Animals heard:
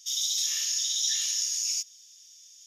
Mealy Parrot